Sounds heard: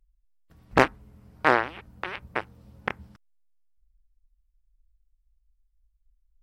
fart